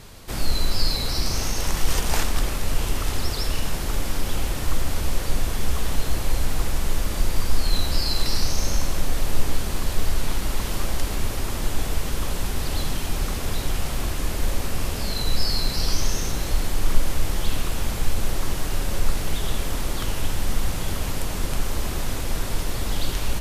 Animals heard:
Black-throated Blue Warbler